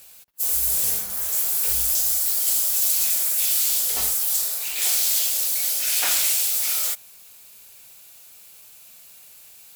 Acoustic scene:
restroom